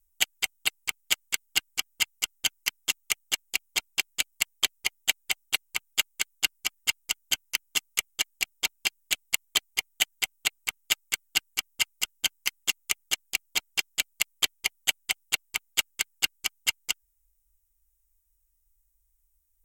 A 30-second ticking timer with an alarm at the end. Good for game shows or trivia games.
tick, countdown, ticking, alarm, count, clock